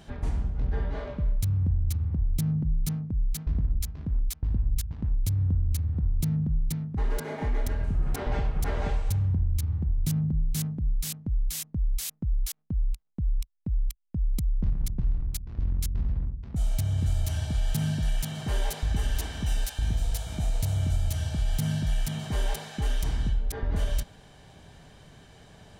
Minimal Techno with Real Drums
Some minimal techno with some nice roomy drumbreaks and drumhits I recorded myself.